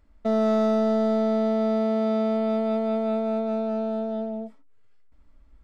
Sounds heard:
wind instrument and woodwind instrument, musical instrument, music